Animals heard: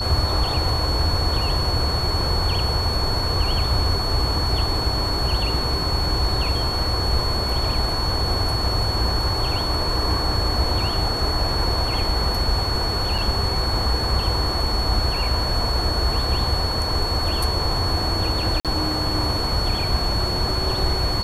Red-eyed Vireo